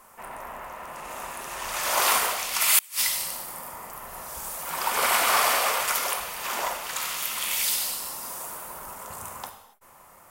Lake Superior Waves
This recording is of wave ripples hitting the sand on Lake Superior.
This was recorded with a Zoom Hrn Pro Handy Recorder. It was edited in Cubase Le 10 focusing on compression and normalization. The mic used was the built-in mic configuration on the unit positioned on a mini tripod 8 inches above the sand.
field-recording, lake